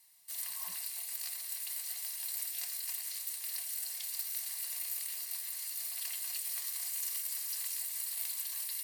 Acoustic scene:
kitchen